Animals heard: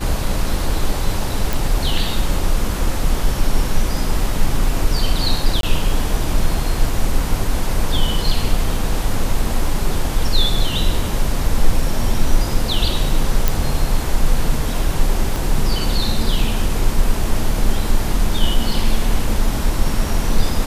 Black-throated Green Warbler, Blue-headed Vireo, Ovenbird